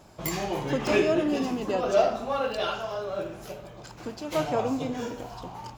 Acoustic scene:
restaurant